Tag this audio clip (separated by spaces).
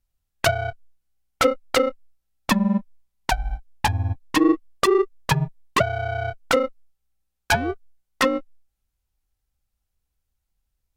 computer science